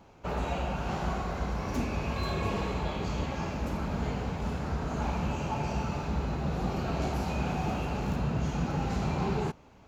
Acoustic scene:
subway station